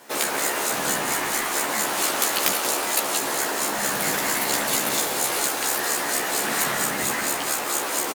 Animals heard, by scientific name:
Chorthippus vagans